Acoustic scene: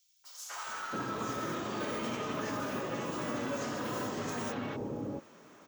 cafe